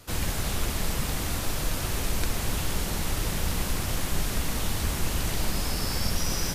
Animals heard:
Black-throated Green Warbler